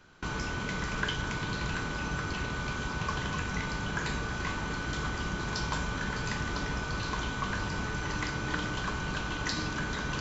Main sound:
pump